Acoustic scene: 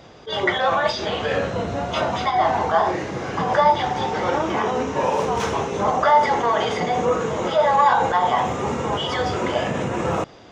subway